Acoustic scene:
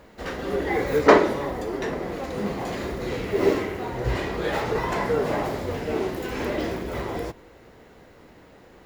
crowded indoor